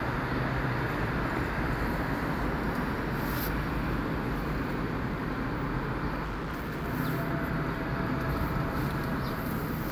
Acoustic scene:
street